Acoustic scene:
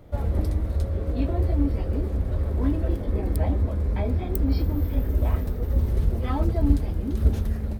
bus